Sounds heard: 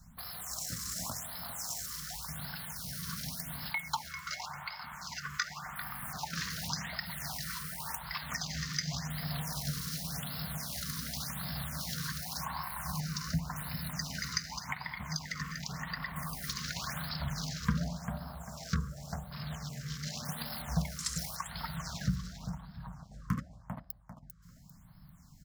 cutlery dishes, running water